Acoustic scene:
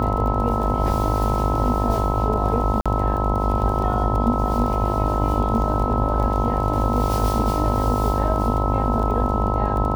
bus